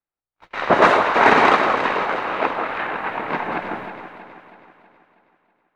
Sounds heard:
thunder, thunderstorm